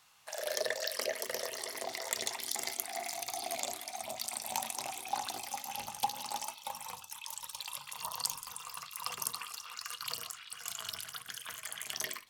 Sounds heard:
liquid